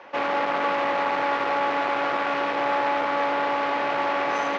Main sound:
fan